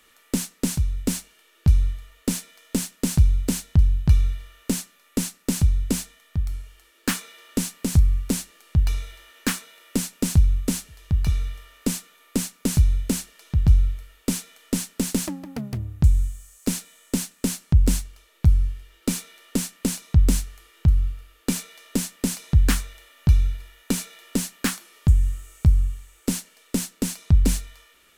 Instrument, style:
drum kit, rock